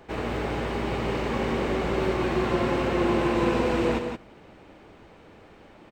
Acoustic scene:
subway station